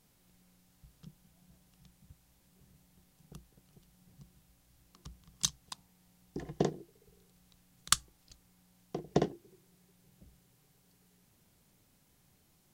Unloading Magazine
Unloading the magazine for a Smith and Wesson 9MM
Ammo, gun, pistol, Smith-Wesson, Unloading